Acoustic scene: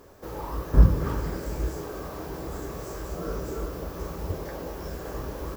residential area